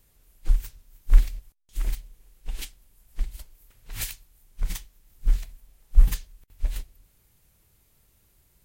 Walking on a tatami
footstep, footsteps, Japan, Japanese, walk